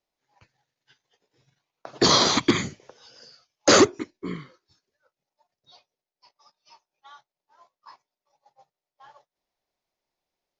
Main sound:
cough